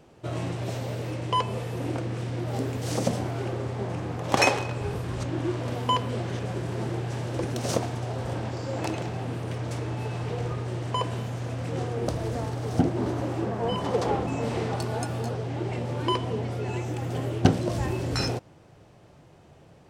grocery store ambience 2
A clip of grocery store ambience, featuring the sound of self-service check-out.
receipt-printer-sound, cash-register